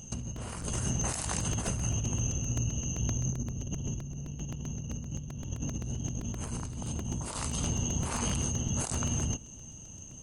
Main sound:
lawn mower